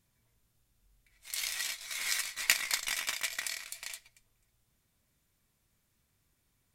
shake empty spray
shake a empty spray.